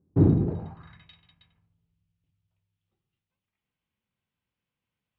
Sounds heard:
slam, door, domestic sounds and home sounds